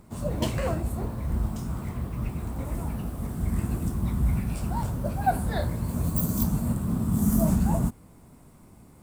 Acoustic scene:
park